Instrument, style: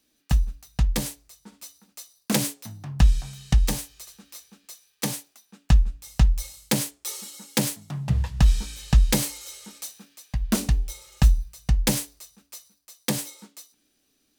drum kit, rock